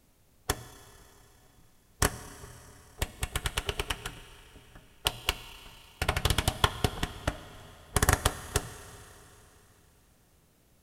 Clicky Knob Turning
Recorded with my Sony MZ-N707 MD and Sony ECM-MS907 Mic. While I was teaching in public school, I came across some old science class equipment that had very nice knobs and switches that flipped and clicked rather nicely. This is a recording of my turning some of those knobs.